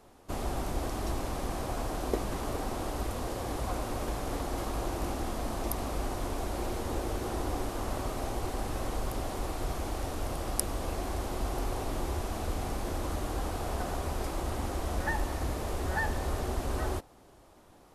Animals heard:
Canada Goose